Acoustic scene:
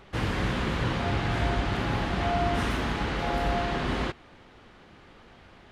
subway station